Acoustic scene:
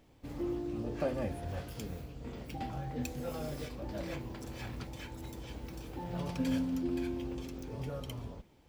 restaurant